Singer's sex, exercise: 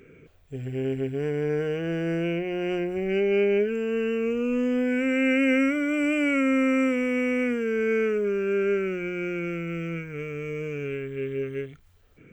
male, scales